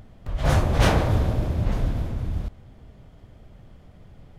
rasp train 004
the rattle of a freight train.